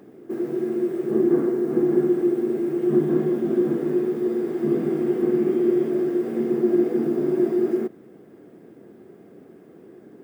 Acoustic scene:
subway